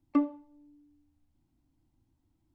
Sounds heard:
bowed string instrument, musical instrument, music